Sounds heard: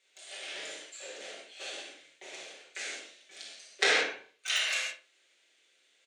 footsteps, keychain